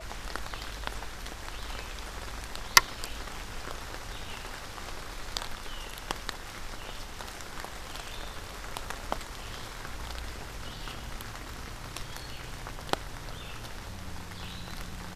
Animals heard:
Red-eyed Vireo